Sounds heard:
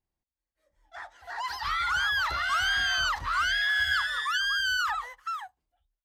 screaming, human voice